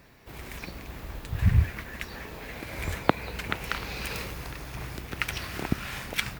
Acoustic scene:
park